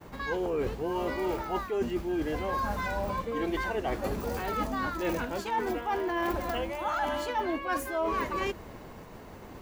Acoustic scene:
park